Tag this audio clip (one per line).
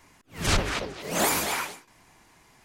abstract
cinematic
dark
destruction
drone
futuristic
game
glitch
hit
impact
metallic
morph
moves
noise
opening
organic
stinger
swoosh
transformation
transformer
transition
woosh